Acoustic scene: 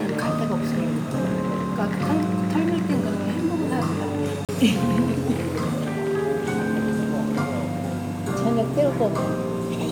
cafe